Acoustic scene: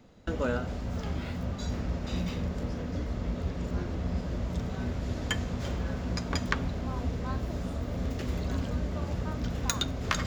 restaurant